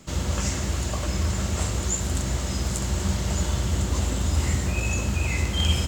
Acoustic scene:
park